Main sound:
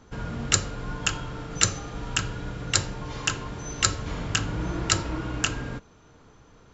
valve